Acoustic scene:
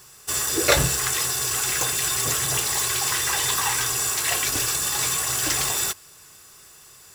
kitchen